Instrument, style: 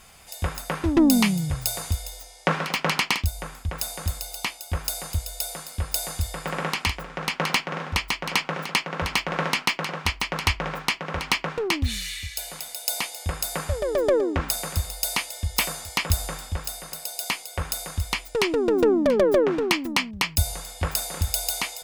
drum kit, latin